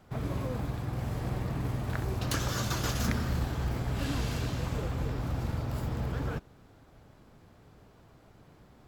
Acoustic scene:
street